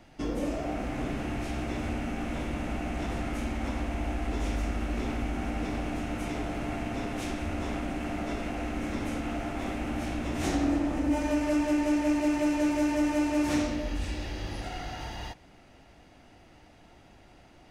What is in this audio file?
An old Soviet/Russian elevator running on low speed.
Before an elevator reaches the stop point it enters precise stop point when its motor switches to the lower speed. When it runs on low speed it produces pretty industrial sound.
This is elevator nr. 2 (see other similar sounds in my pack 'Russian Elevators')
elevator, engine, hum, industrial, machine, mechanical, motor, noise